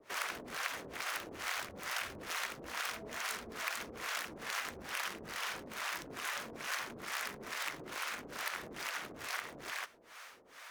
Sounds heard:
applause, human group actions